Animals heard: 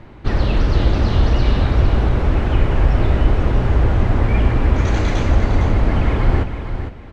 Gray Catbird, Ovenbird